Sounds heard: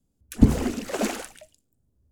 water, splash and splatter, liquid